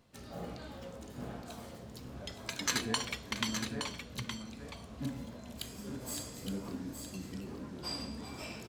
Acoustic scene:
restaurant